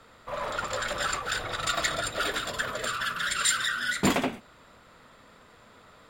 Rolling Creak
from inside a 1960's Canadian Emergency Government Headquarters or "Diefenbunker"
Binaural recording using CoreSound mics and Marantz PMD 661 48kHhz
military, heavy, doormetal